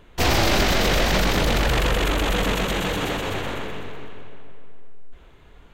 MA SFX MiscPack 1 4
Sound from pack: "Mobile Arcade"
100% FREE!
200 HQ SFX, and loops.
Best used for match3, platformer, runners.
electronic, digital, loop, freaky, effect, machine, fx, future, soundeffect, sound-design, game-sfx, lo-fi, glitch, electric, abstract